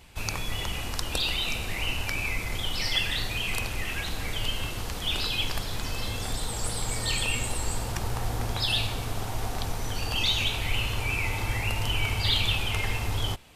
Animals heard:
Black-and-white Warbler, Black-throated Green Warbler, Ovenbird, Red-breasted Nuthatch, Red-eyed Vireo, Rose-breasted Grosbeak, Wood Thrush